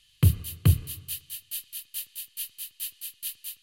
4 Beat 07 minimal
8 Beat Drum Loop
beat, drum-loop, drums, loop, Trip-hop, Triphop